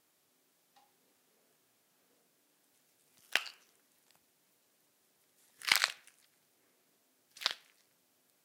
Bones Breaking 1
The sounds of bones breaking.